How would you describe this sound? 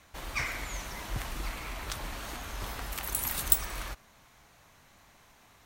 A murder of crows chatting in the trees - winter day